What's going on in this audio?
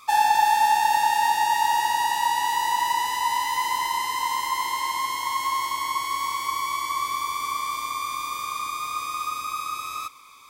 sawtooth+reverb=siren